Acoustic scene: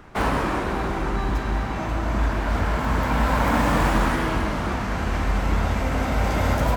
street